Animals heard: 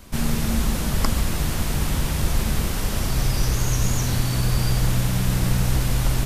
Black-throated Green Warbler, Northern Parula